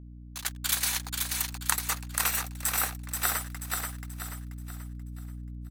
Cutlery Grabbing 01
Grabbing cutlery from drawer. Recorded using a Sennheiser MKH416 with a Sound Devices 552.